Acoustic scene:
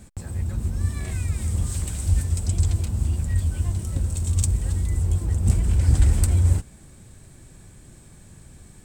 car